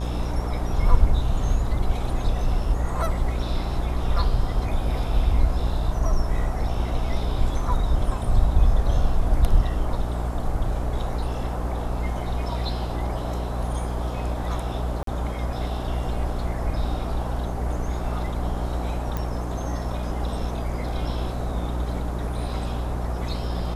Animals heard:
Brown-headed Cowbird, Red-winged Blackbird